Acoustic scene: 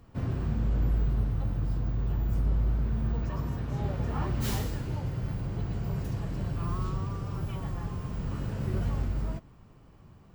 bus